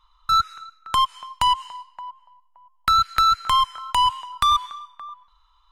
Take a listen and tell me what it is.
Live Yukko Whistle Synth 02 94BPM
live yukko whistle synth
live, synth, whistle, yukko